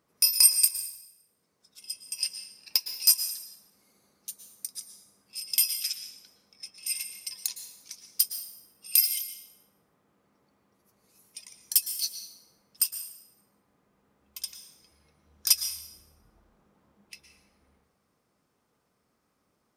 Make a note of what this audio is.
metal wrenches general handling foley
Two metal spanners / wrenches being handled in various ways. Close mic with Tascam DR100. Cleaned up a bit (light compression).
foley, handling, metal, wrench